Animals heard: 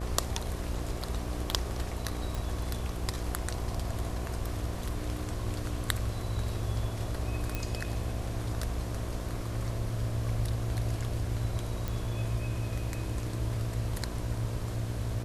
Black-capped Chickadee, Tufted Titmouse